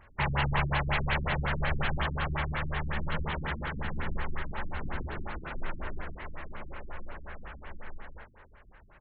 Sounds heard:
car passing by, truck, motor vehicle (road), vehicle, car